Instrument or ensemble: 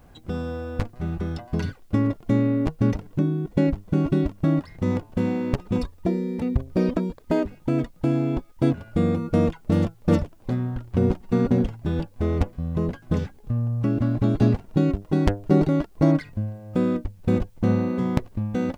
acoustic guitar